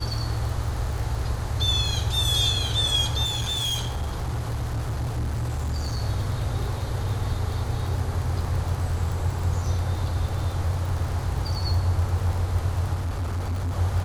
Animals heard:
Black-capped Chickadee, Blue Jay, Red-winged Blackbird